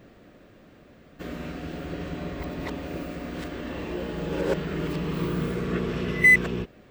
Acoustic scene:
kitchen